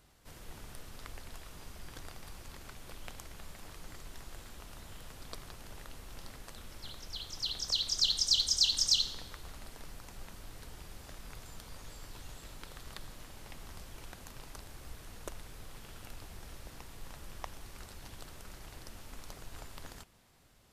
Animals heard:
Blackburnian Warbler, Ovenbird